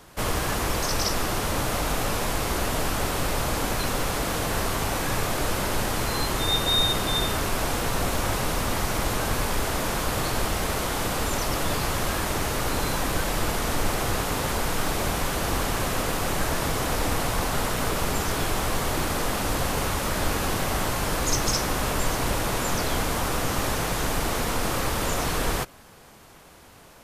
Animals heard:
Mountain Chickadee, Mountain Quail